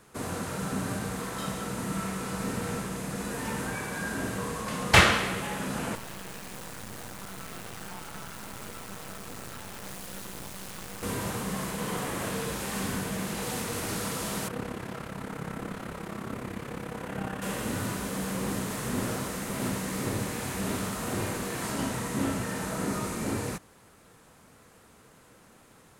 Bathroom gym
Sound of a bathroom into the gym
bathroom, flush, gym, toilet, water